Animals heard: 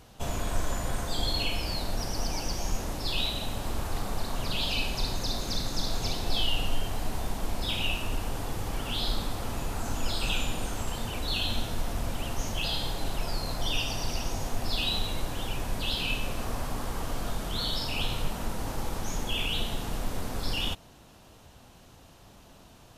Black-capped Chickadee, Black-throated Blue Warbler, Blackburnian Warbler, Ovenbird, Red-eyed Vireo